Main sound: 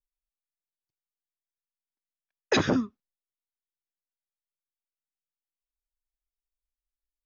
cough